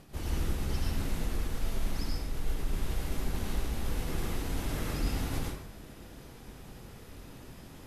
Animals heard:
Erckel's Francolin, Hawaii Amakihi